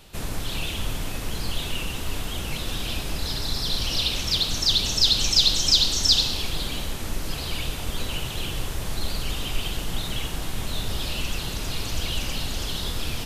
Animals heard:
Mourning Warbler, Ovenbird, Red-eyed Vireo